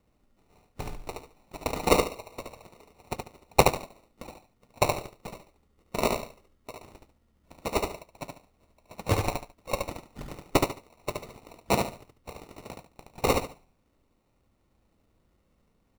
plastic toy dart gun hits
me moving parts of a dart gun around to make interesting sounds. recorded at my desk